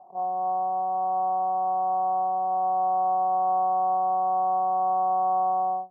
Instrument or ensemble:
trombone